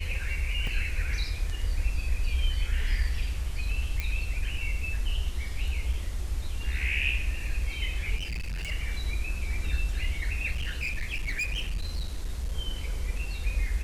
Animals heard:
Red-billed Leiothrix